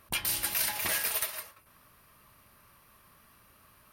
bicycle crash 4
Recorded for a bicycle crash scene. Made by dropping various pieces of metal on asphalt and combining the sounds. Full length recording available in same pack - named "Bike Crash MEDLEY"
bike, clang, drop, fall, impact, machinery, metal, metallic